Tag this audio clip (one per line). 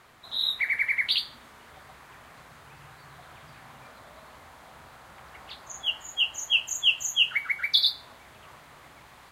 binaural
bird
birdsong
environmental-sounds-research
field-recording
nachtigall
nature
nightingale